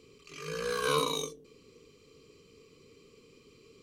another burp same man
mic-audio, sound